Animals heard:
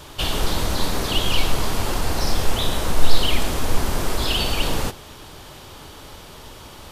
Ovenbird, Red-eyed Vireo